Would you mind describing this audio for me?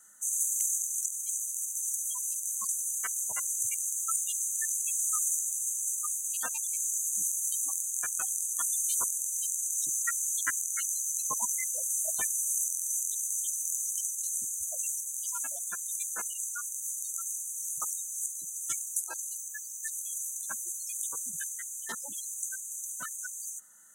stereo recording of rain, in a paris street during an afternoon storm. rain, some vehicles passing on wet road, light thunder in background
rain, weather, street